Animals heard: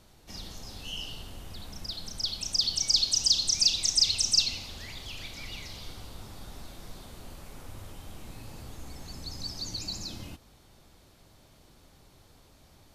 Black-and-white Warbler, Black-throated Blue Warbler, Chestnut-sided Warbler, Ovenbird, Rose-breasted Grosbeak, Veery